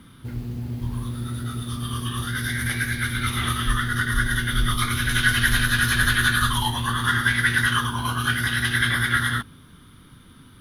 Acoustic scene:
restroom